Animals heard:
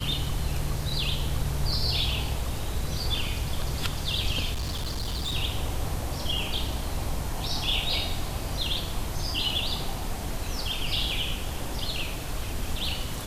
Eastern Wood pewee, Ovenbird, Red-eyed Vireo